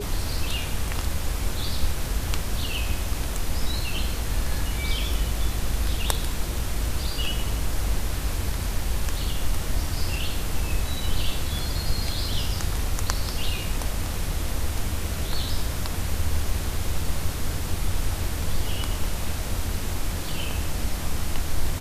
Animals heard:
Hermit Thrush, Red-eyed Vireo, Yellow-rumped Warbler